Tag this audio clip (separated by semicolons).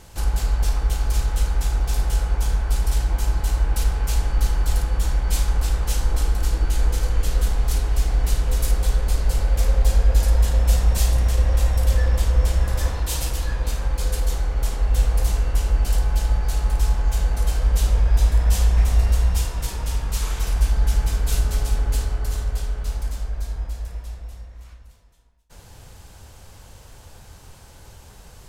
engine; field-recording; locomotive; machine; sound-effect; train